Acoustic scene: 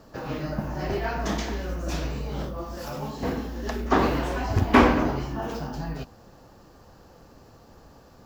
crowded indoor